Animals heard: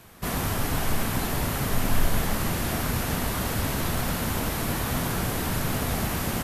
Gray-crowned Rosy-Finch